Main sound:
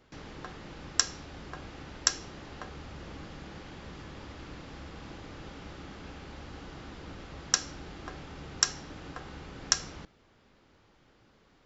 valve